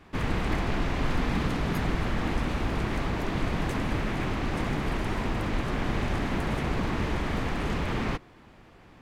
seat near the sea
Picture this: a sunny, but cold and windy day near Hjerting / Denmark in April...then there was this bench among the "Hyben" (Rosa rugosa)near the beach and to have a rest there after a long walk was just wonderfull, as it was sheltered from the wind. Sony PCM-M10 recorder with Rycote windshield.
seagull, Hyben, Denmark, Sea, Wind